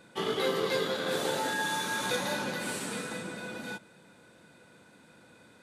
34th St Sound Installation Subway Take 2
Sounds of the art installation in 34th Street subway station as trains go past.
34th, ambience, ambient, art, atmosphere, city, field-recording, installation, new, noise, nyc, soundscape, street, subway, trains, york